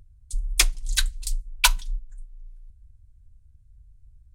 Tortillini Splash 1
A collection of 4 sounds of me...well...playing with my tortellini! That didn't come out right. Anyway...They'll make great splat and horror sounds, among other things! Enjoy. :)